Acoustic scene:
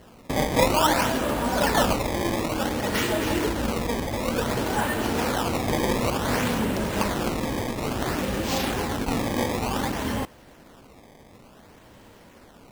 crowded indoor